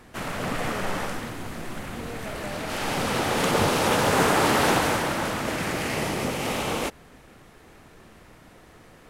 Recorded at a beach in Santa Marta, Colombia